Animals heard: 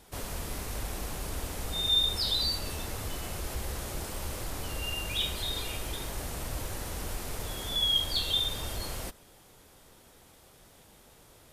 Hermit Thrush